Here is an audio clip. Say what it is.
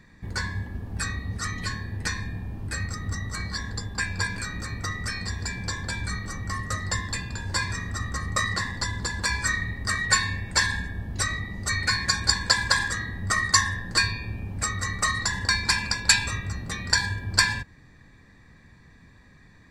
slinky sounds
The sounds were created by dragging a fork against the inner metal workings of an opened computer.
metal, slinky